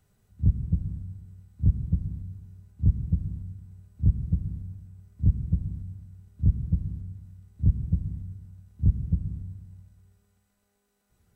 Dramatic hearbeat sample
dramatic, heartbeat